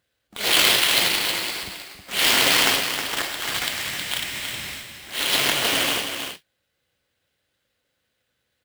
Stuffy nose
Nose, Sick, Stuffy